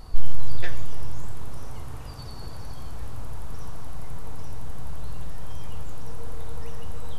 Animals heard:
Gray Catbird, Red-winged Blackbird